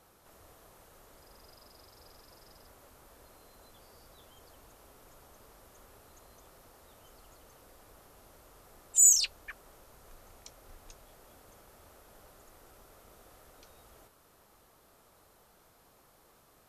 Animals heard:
American Robin, Dark-eyed Junco, White-crowned Sparrow